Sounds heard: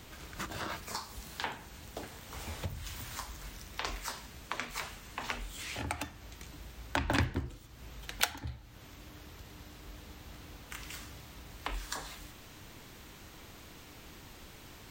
footsteps